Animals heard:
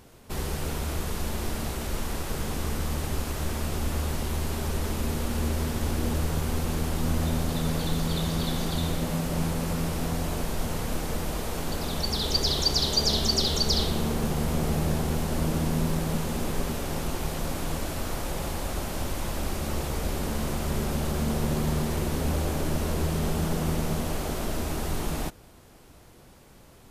Ovenbird